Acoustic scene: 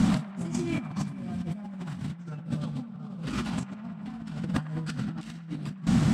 crowded indoor